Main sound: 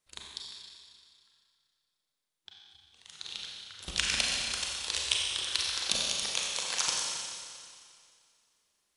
violin